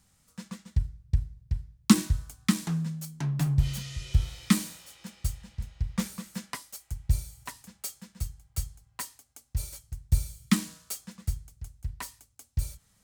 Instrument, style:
drum kit, funk